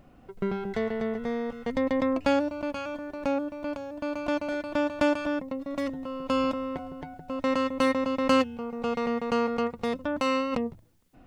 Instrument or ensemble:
acoustic guitar